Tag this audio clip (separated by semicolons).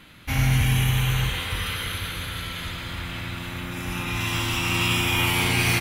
by; pass